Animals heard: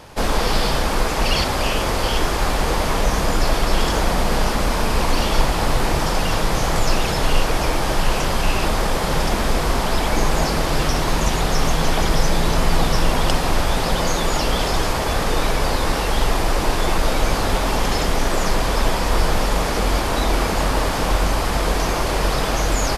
Cabanis's Wren, Rufous-breasted Wren